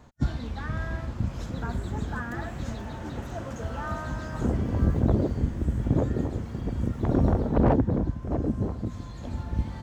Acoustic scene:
street